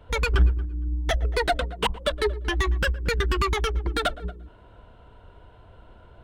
Recorded with a guitar cable, a zoom bass processor and various surfaces and magnetic fields in my apartment. 1/4 cable plug dancing on a mic stand boom..